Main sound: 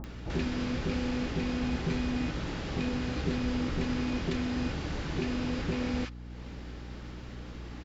slide rail